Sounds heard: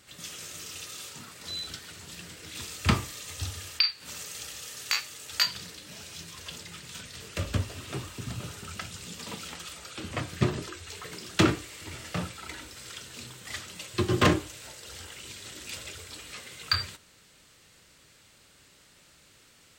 cutlery dishes, running water